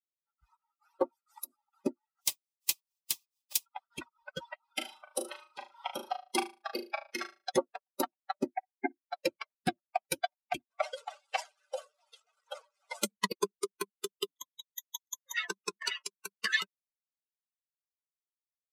Soundscape GWAEtoyIS soundstory001
Genius Hour and radio club students from GEMS World Academy Etoy IS, Switzerland used MySounds from Pacé, in Ille-et-Vilaine students to create this composition.
TCR, Soundscape